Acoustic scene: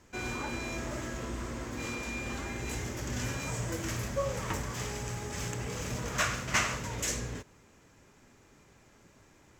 restaurant